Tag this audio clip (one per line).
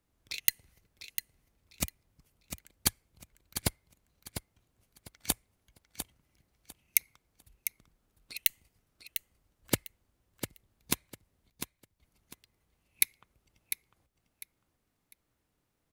close-up
lighter
mechero
zippo